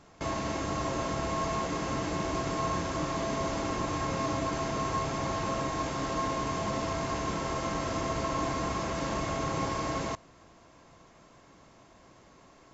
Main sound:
fan